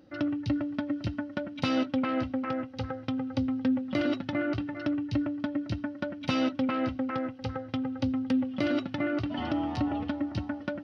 Experimental guitar Improvisation in loop machine (lo-fi)
This is instrumental Improvisation in Dm tonality which was record in real-time, when I plaed in electric guitar through ELECRTO-HARMOX DOUEBLE MUFF, BOSS BF-2, YOJO DIGITAL DELAY, BOSS FRV-1 and BOSS RC 20 loop-machine.
Some experiment sketch.
Dm-chord, Improvisation, Loop, chord, delay, distorted, distortion, echo, electric, electric-guitar, experiment, fuzz, guitar, instrumental, lo-fi, music, overdrive, power-chord, reverb, riff, rock, sketch, solo